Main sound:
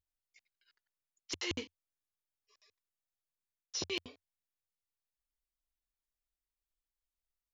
sneeze